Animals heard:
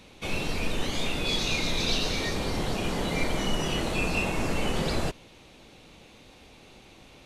Iiwi, Red-billed Leiothrix